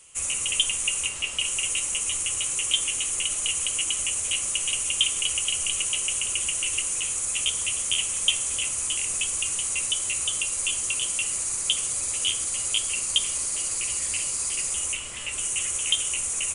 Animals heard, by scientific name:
Sphaenorhynchus surdus